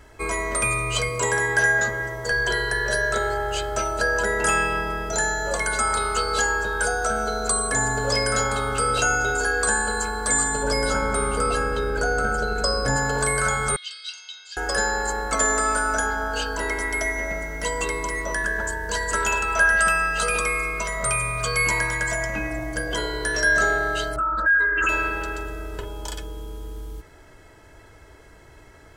I have refurbished the 150 years old musuc box. Now a little bit richer sound, n'............ c'....... est...... pas,,,,zzzzzzzzzzzzzzz
antique, music-boxes, instruments